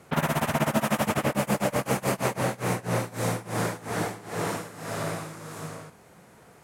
Sweep down - mod. 1
sweeper down cut heavy processed and layered
source file:
digital, experimental, freaky, fx, glitch, lo-fi, loud, noise, sound-design, sound-effect, strange, weird